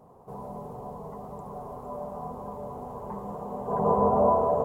Contact mic recording of the Brooklyn Bridge in New York City, NY, USA. This is the inner safety handrail cable of the Brooklyn side inner southwest catenary. As with the Golden Gate’s equivalents, the handrails really sing and have a wide harmonic tonal range without a lot of automotive “punctuation.” Recorded April 11, 2011 using a Sony PCM-D50 recorder with Schertler DYN-E-SET wired mic attached to the cable with putty.